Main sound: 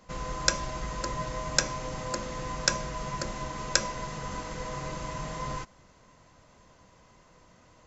valve